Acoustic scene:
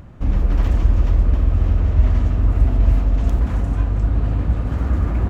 bus